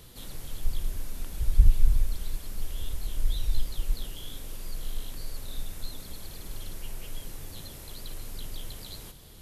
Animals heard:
Eurasian Skylark